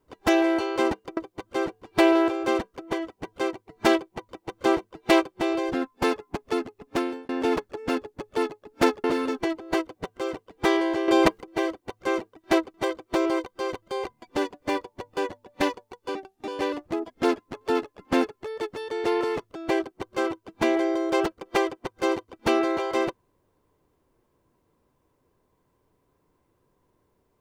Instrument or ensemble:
acoustic guitar